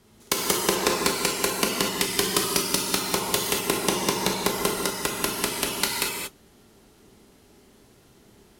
Mysounds HCP Jules Bottle
This is one of the sounds producted by our class with objects of everyday life.
Theciyrings, France, Pac, Mysounds